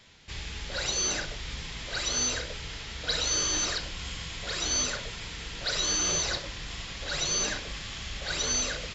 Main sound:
slide rail